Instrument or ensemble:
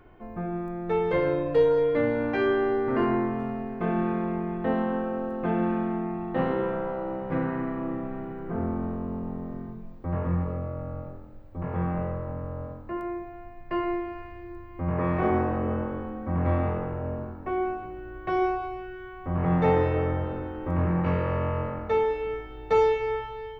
solo piano